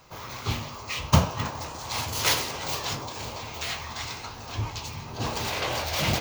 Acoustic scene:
elevator